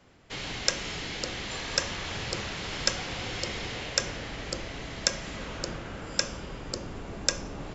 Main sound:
valve